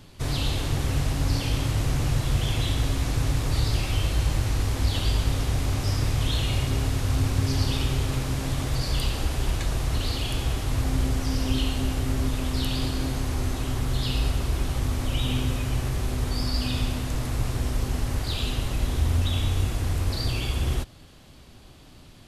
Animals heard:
Red-eyed Vireo